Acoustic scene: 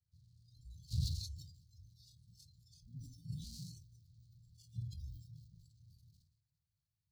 subway